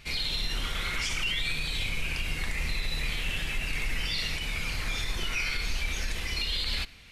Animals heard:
Apapane, Iiwi, Omao, Red-billed Leiothrix